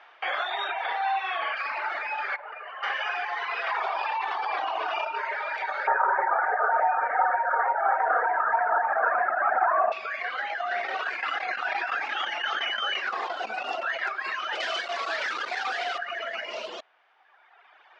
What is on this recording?
Cyclists Protest in June 2014, Chile